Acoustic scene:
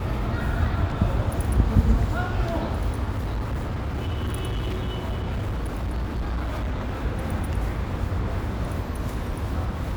residential area